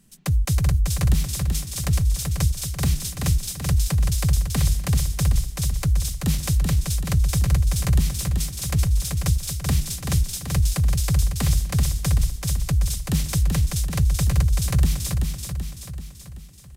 This beat loop was designed to work together with the others in this pack at 140 bpm. 1 beat loop and 2 synth loops. Give them a try if you are experimenting with sampling, or use them in a track.